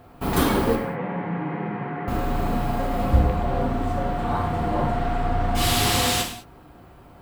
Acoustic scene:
subway